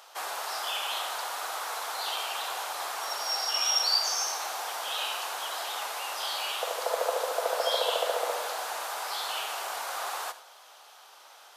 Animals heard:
Black-throated Green Warbler, Red-eyed Vireo